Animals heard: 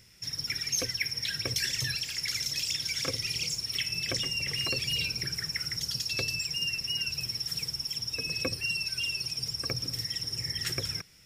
Dideric Cuckoo